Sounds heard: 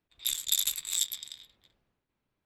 rattle